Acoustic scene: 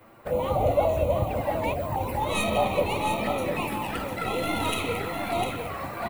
residential area